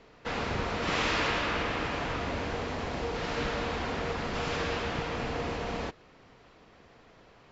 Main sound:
fan